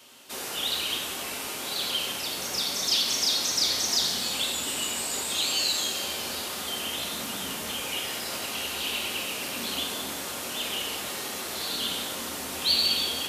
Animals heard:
American Robin, Black-and-white Warbler, Eastern Wood pewee, Ovenbird, Red-eyed Vireo